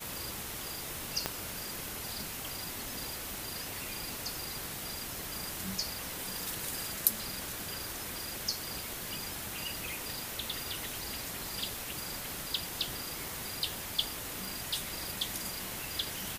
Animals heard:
Mariqua Sunbird, Scarlet-chested Sunbird